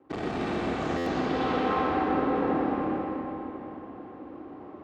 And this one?
Big Hit
An impact I did in MetaSynth.
metasynth, thud, impact, synth, hit, noise